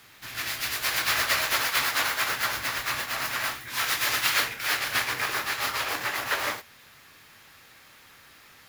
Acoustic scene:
restroom